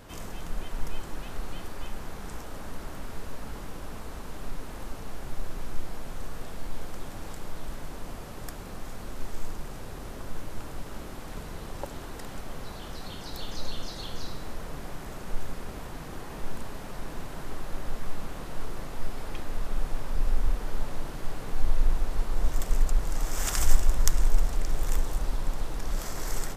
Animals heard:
Ovenbird, Red-breasted Nuthatch